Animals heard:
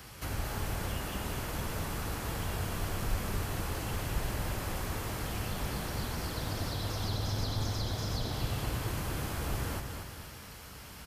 Ovenbird, Red-eyed Vireo